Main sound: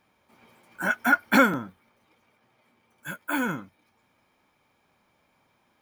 throat clearing